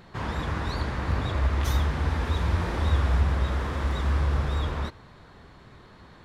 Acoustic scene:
park